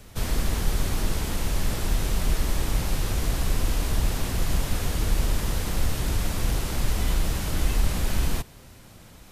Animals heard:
Red-breasted Nuthatch